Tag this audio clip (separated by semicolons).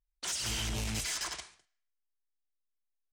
Electricity; Electric-Shock; Sound-Effect